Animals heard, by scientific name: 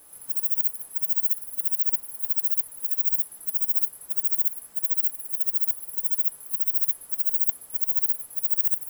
Tessellana tessellata